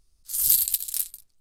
Handling coins, and pouring them back and forth between hands.